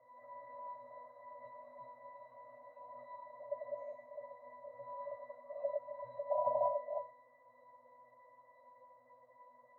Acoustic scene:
residential area